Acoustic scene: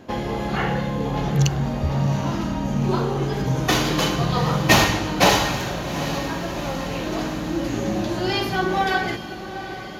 cafe